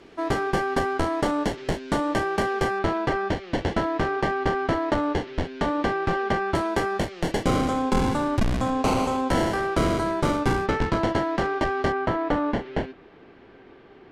Video game music loop
Video game-esque music loop. Perfect for games, animations, and other types of media. Made in BeepBox.
chip, 8-bit, vgm, bleep